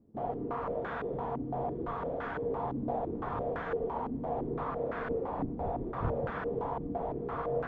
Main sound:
fan